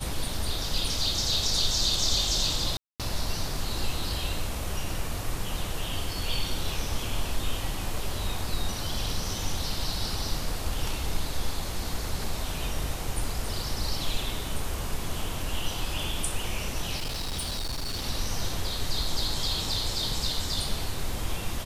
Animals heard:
Black-throated Blue Warbler, Black-throated Green Warbler, Eastern Chipmunk, Mourning Warbler, Ovenbird, Red-eyed Vireo, Scarlet Tanager